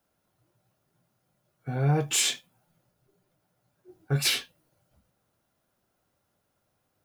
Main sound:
sniff